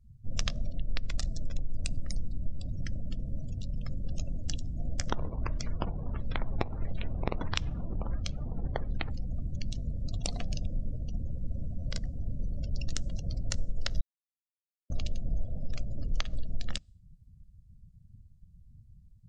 Small Bonfire
Field recording of a mild bonfire about 4' in diameter. Edited to loop.
burn, burning, crackle, fire, fireplace, flame, wood